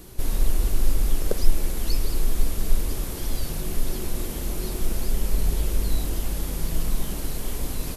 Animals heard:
Eurasian Skylark, Hawaii Amakihi, House Finch